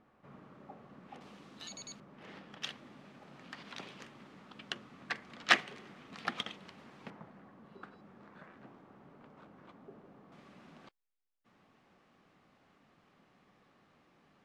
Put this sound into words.
MySounds GWAEtoy Doorunlocking
field, recording